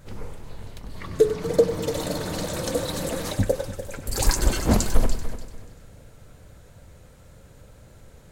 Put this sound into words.
nalévání vody
hot, water